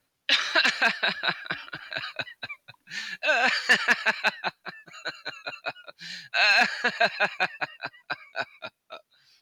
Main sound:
laughter